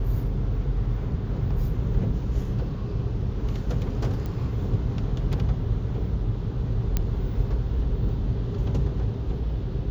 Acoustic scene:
car